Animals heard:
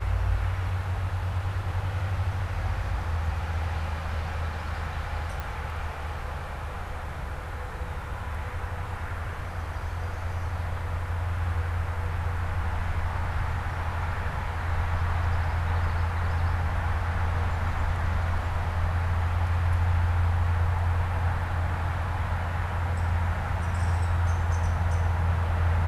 Common Yellowthroat, Downy Woodpecker